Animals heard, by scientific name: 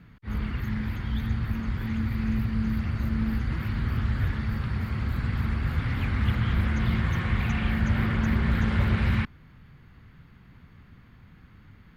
Ornebius kanetataki